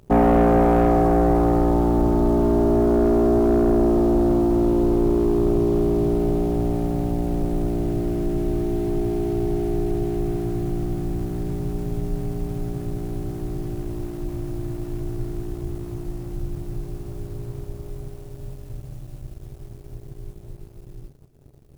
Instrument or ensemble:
grand piano